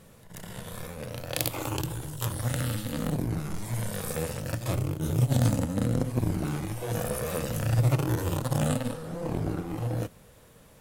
Rotate metal 1
Recorded with H4n - Rotating two bits of aluminium in a circular motion.
circular, stereo, ring, rotate, soft, metal